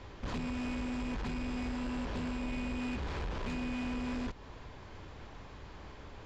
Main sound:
slide rail